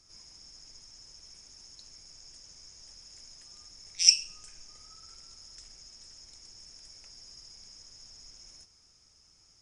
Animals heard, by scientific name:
Dendropsophus minutus